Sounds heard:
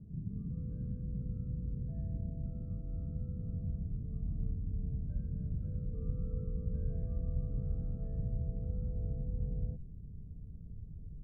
wind chime, chime, bell